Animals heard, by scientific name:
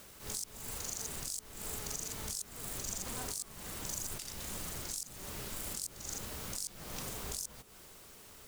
Euchorthippus elegantulus